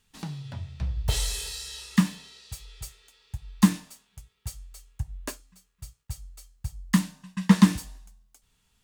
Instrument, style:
drum kit, blues